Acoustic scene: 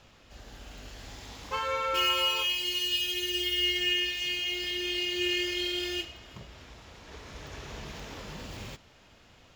street